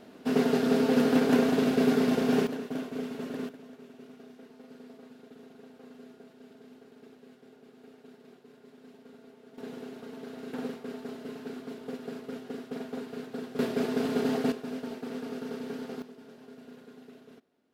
ultra-long-90second-drumroll ceremony
90 second version of a drum roll for request. Extended.
Sound ID is: 569906